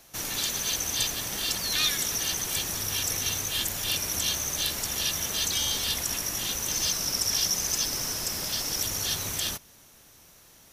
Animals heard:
Egyptian Goose